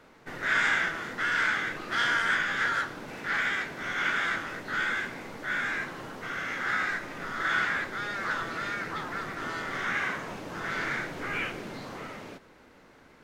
Nesting Rooks
Rooks nesting in tall trees in a wood in Gloucestershire, UK. Windy day.
Birds, Noise, Rooks, Wind, Woods, nesting